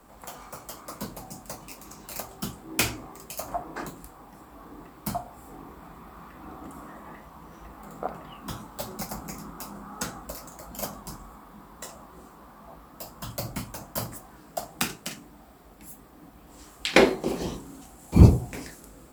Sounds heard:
keyboard typing